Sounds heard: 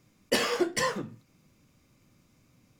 cough, respiratory sounds